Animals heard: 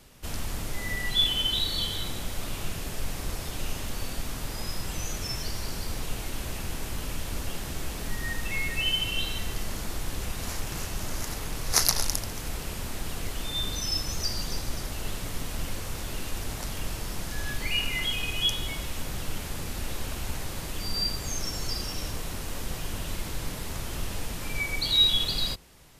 Hermit Thrush